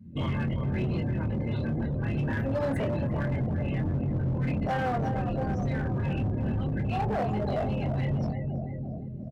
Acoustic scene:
car